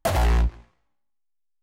a Kick I made like a year ago. It has been used in various tracks by various people.